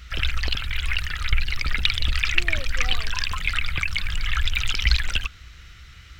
mayfield water flowing01
Underwater recording made with a hydrophone in a creek at Mayfield Park in Austin, TX
bubbly, gurgle, underwater, bubbles